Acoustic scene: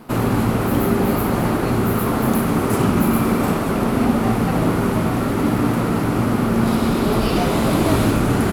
subway station